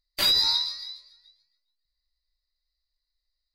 Rikochet V1 Light 3
Rifle, videgame, Light, SciFi, Heavy, Fire, Gunshot, Pulse, Machine, Pew, Blaster, Rikochet, Loud, Shot, Bang, Shoot, Gun, Laser